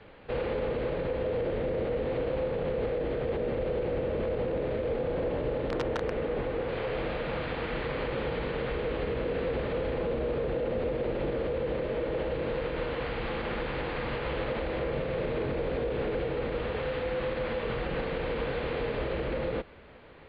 Drone loop made using sample from KiwiSDR